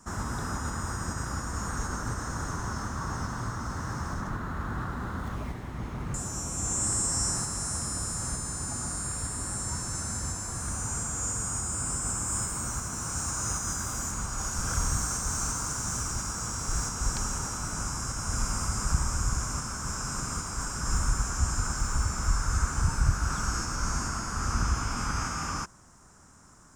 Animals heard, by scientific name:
Neotibicen canicularis